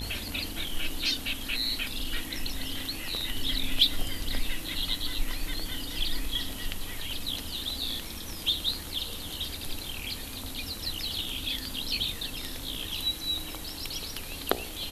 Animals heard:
Eurasian Skylark, Hawaii Amakihi